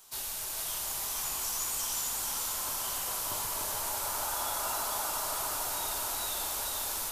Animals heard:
Blackburnian Warbler, Blue Jay, Hermit Thrush, Scarlet Tanager